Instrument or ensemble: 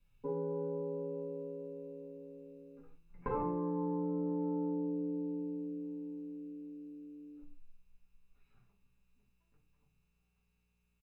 electric guitar